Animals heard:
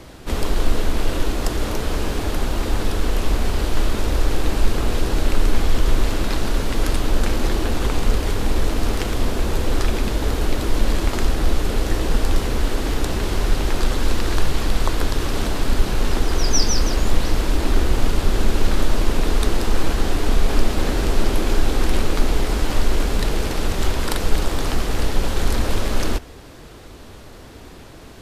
American Redstart